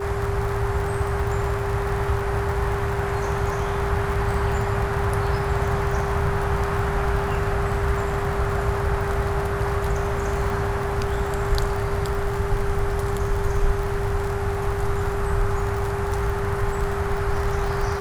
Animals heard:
Black-capped Chickadee, Common Yellowthroat, Eastern Towhee